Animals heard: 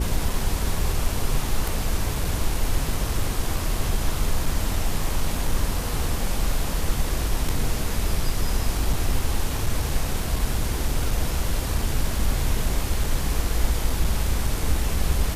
Yellow-rumped Warbler